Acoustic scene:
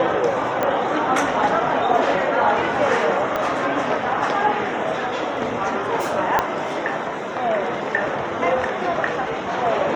crowded indoor